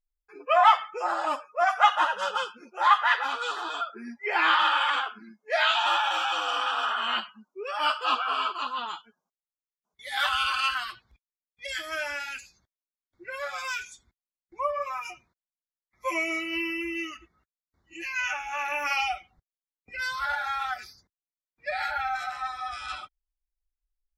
A desperate or crazy man yells with joy. Originally made for a castaway finding food
Yes, Male, Cheer